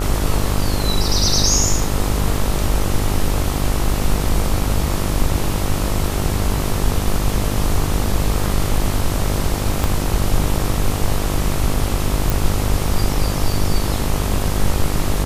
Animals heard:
Black-throated Blue Warbler, Yellow-rumped Warbler